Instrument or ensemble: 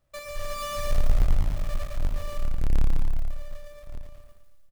harpsichord